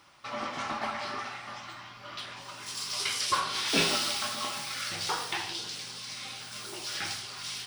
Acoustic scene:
restroom